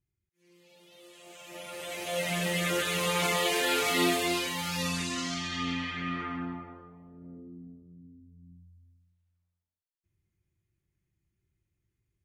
GremlinSineWTPadF2160bpm
Gremlin Sine WT Pad F2 - Wavetable synthesis with the synth of the same name by Ableton. Using the formant gremlin and harmonic sine wavetables and modulating the lfo speeds of the scanning wavetable to give it that slowing down effect. Followed by some light chorus and mid side eqing